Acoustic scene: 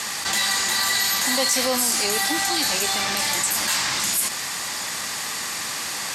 restaurant